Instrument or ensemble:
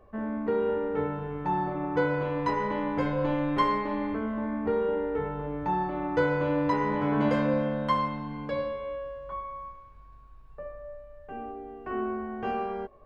solo piano